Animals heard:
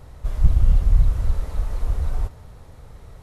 Canada Goose